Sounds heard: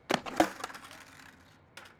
skateboard, vehicle